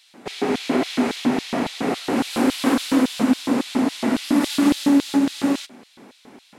trein aankomst 2021
field-recording on a railway platform in 2021 in Belgium. A train is arriving, it glides on the tracks, brakes and comes to a standstill.
railroad, rail-road, rail, platform, stopping, arriving, field-recording, railway, iron, ride, vibrations, track, train-station, rail-way, glide, train, trains, electric-train, slide, train-track, station, brakes, stop, wheels, passenger-train, riding